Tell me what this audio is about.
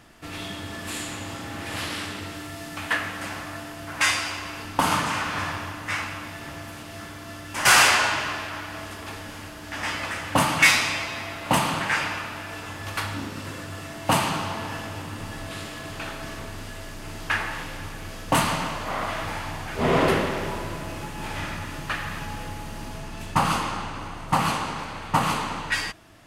110816-hall ambience in hilden
16.08.2011: seventeenth day of ethnographic research about truck drivers culture. Hilden in Germany. Loading hall ambience.
ambience, bang, beat, field-recording, noise, rattle, steel, swoosh, vibration